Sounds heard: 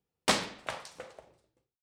wood